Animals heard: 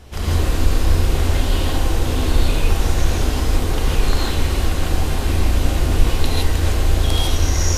American Redstart, Northern Parula, Red-eyed Vireo